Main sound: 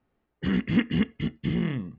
throat clearing